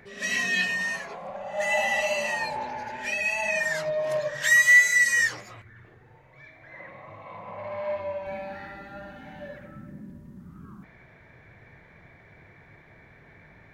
little house of pain
My reconstruction of the sound coming out from the island of Doctor Moreau (a tribute to H.G.
with several pitch and pan changes.
animal-experimentation, animal-welfare, Campus-Gutenberg, vivisection, animal-rights, grotesque, pain, death, scream, Dr-Moreau, suffering, horror, cruelty, Medical-science